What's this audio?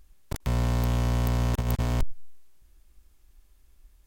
This is the odd sound made when you disconnect a piece of equipment that you are recording from the recording device. Enjoy!